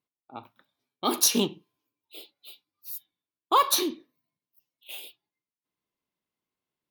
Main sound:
sneeze